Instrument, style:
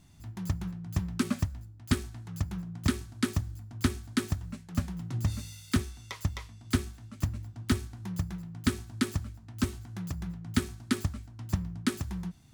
drum kit, rock